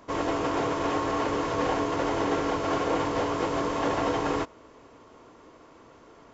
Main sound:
pump